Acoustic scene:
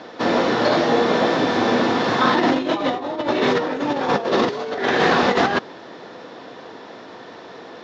cafe